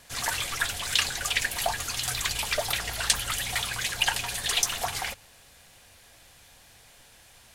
catch-basin grate 231211
23.12.2011: about 2 p.m. sound of meltwater flowing in the catch-basin grate. recorded from the ground level. Karkonoska street in Sobieszow (south-west Poland). recorder: zoom h4n; fade in/out only
water, catch-basin-grate, watercourse, drops, fieldrecording